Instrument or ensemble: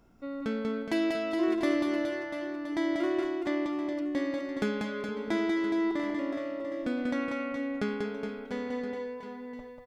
acoustic guitar